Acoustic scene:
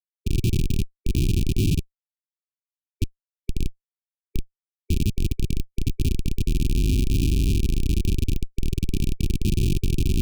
bus